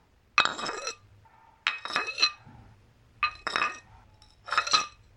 Sonido de una taza rozando con otro objeto hecho de cerámica
Cups, Roce, Tocar